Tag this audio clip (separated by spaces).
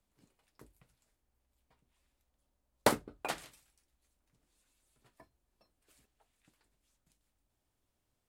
wood firewood chop axe logs